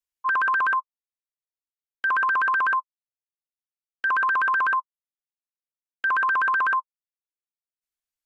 Alarm Clock
Small little sound if someone needs to emulate clock/phone. :) Enjoy!
ringing, cellphone, phone, alarm-clock